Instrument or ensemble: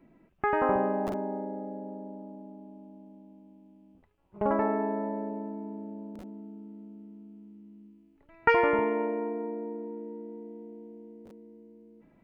electric guitar